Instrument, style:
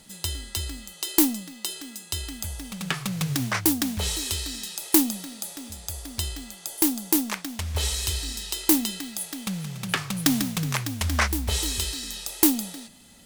drum kit, afrocuban